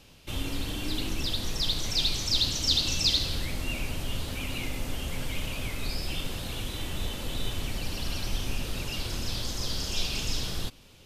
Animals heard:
Black-throated Blue Warbler, Ovenbird, Red-eyed Vireo, Rose-breasted Grosbeak, Veery